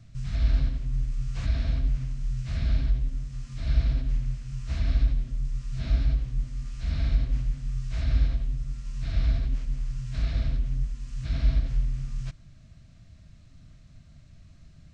Horror Pulsating Drone Loop
Horror \ thriller breathing pulsating drone.
Perfectly looped.
ambience, dark, drone, horror, loop, low, pulsating, pulse, rumple, sci-fi, thriller